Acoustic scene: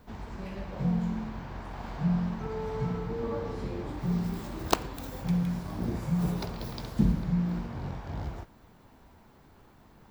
cafe